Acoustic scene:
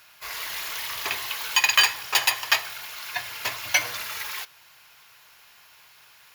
kitchen